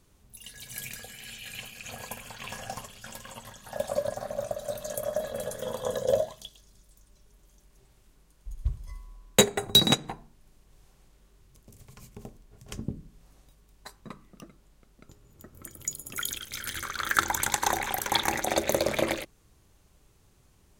201122 05 A Nice Cup of Tea
The porcelain teapot lid is lifted, water is poured in and the lid replaced. a cupful is poured, the liquid is stirred and the spoon returned to the saucer. A drink is taken and an appreciative 'ahhh' is heard.